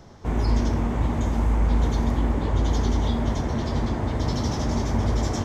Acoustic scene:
residential area